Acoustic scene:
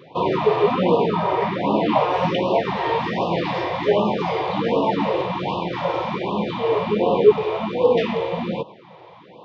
cafe